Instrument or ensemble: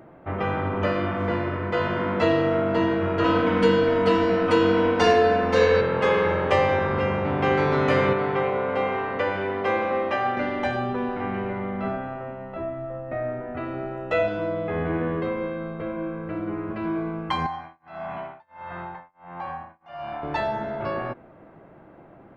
solo piano